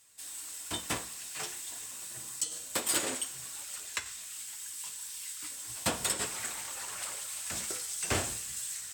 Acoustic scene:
kitchen